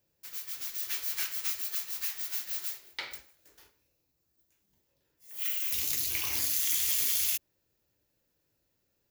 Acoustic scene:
restroom